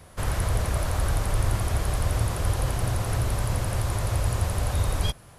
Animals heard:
Blue Jay